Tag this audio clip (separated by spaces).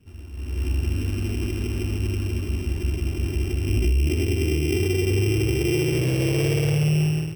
mkh60 car GT500 starting engine passing-by mustang stopping fast drive